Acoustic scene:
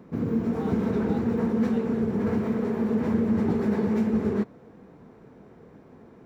subway